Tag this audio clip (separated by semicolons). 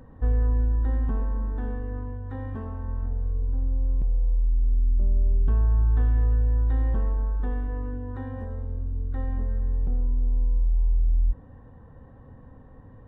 cinematic; piano; musical; music; looping; soundtrack; organ; loops; sad; melodic; melancholic; loop